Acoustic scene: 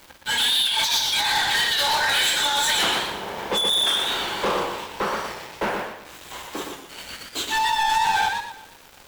elevator